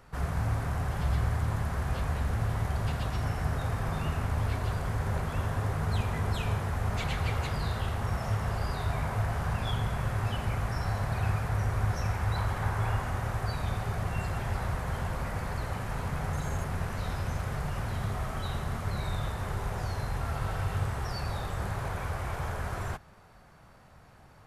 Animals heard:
Baltimore Oriole, Gray Catbird, Red-winged Blackbird